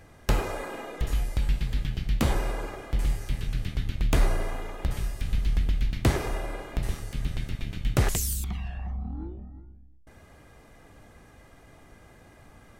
Cut off the last bit and you have a punchy kick drum loop....
atonal, beat, drum, percussive, quavers, semi, shot